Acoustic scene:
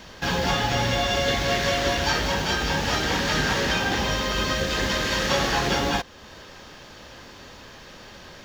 park